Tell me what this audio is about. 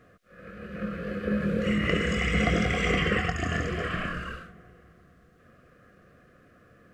Gruñido de Rata-Humano (Monster/Mutant). Zhile Videogame.
bite, dientes, Gru, ido, mordida, saliva